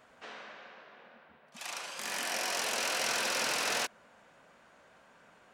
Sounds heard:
mechanisms